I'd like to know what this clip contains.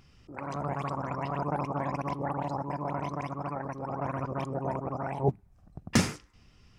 Gargle Then Spit
Couldnt find a gargling sound that fit a more comedic vibe, so i made one myself. Hope others can find it useful. used a microphone and water, then spat in a sink.
Then, water, sounds, sound, bathroom, spit, gargle